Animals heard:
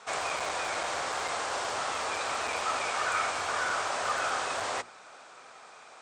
American Crow, Tufted Titmouse